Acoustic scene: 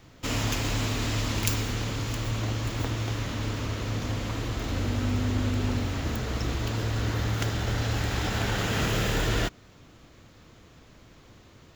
street